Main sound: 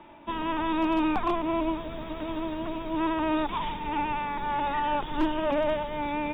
mosquito